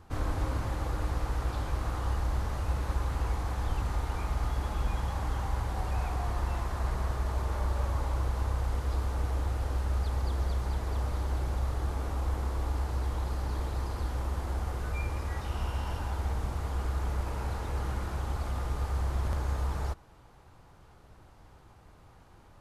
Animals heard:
American Robin, Red-winged Blackbird, Swamp Sparrow